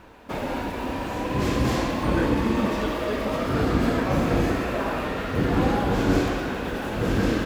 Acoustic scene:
subway station